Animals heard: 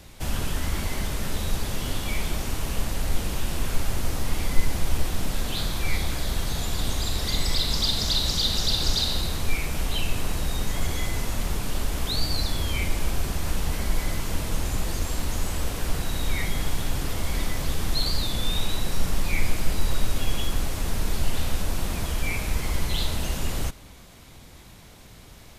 Black-capped Chickadee, Blackburnian Warbler, Eastern Wood pewee, Ovenbird, Red-eyed Vireo, Veery